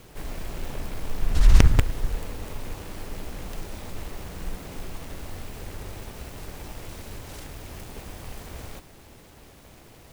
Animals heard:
Hawaii Amakihi